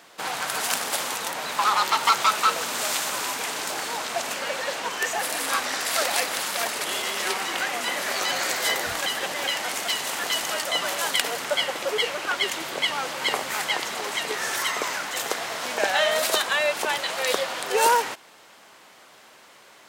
Birds in the park 3
Birds in a park recorded on Zoom H4
Ambiance, Birds, City, Countryside, Ducks, Movie, outside, Park, Passing, People, Public